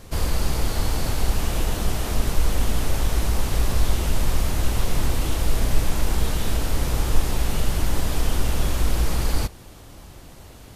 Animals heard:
Pine Warbler, Red-eyed Vireo